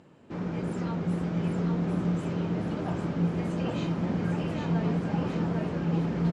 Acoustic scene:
subway